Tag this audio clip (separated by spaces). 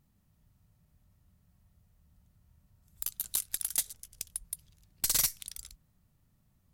closed handcuff